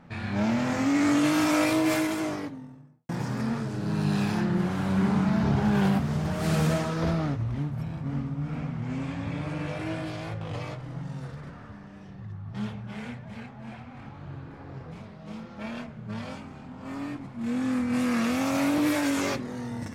Raceway Cars Racing 5 - Long, Hard Revving
car, drive-by, driving, engine, motor, race, raceway, racing, rev, revving, speedway